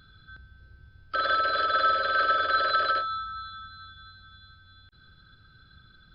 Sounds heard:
telephone, alarm